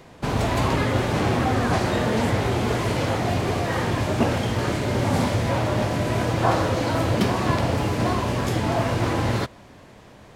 4ch surround recording of a food market situated in a closed arcade area in Greenwich/England. A hubbub of voices can be heard, many people walking by, talking and purchasing or trying diverse food on offer.
Recording was conducted with a Zoom H2.
These are the FRONT channels of a 4ch surround recording, mics set to 90° dispersion.